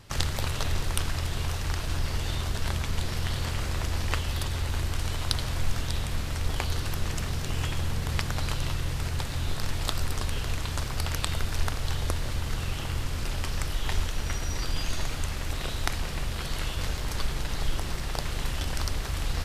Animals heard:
Black-throated Green Warbler, Red-eyed Vireo